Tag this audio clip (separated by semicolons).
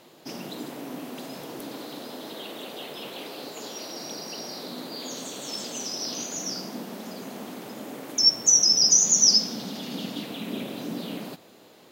nature; spring; birds; ambiance; forest; field-recording; south-spain